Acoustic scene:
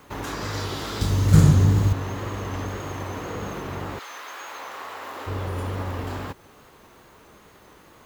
residential area